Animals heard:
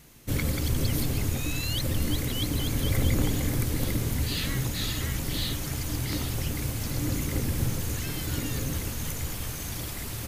Blacksmith Lapwing, Egyptian Goose